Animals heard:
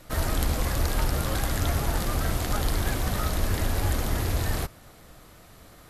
Canada Goose, Snow Goose